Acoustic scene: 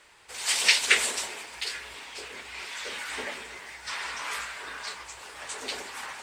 restroom